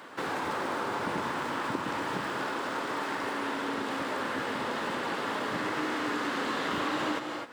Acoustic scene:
street